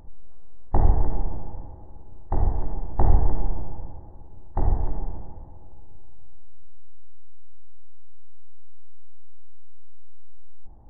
Suspense Drums
A suspenseful drum sound for your intro, or any thing that needs that extra touch of suspense.